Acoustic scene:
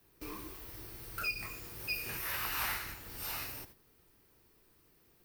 elevator